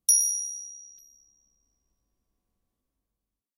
Small bronze bell.
bell, small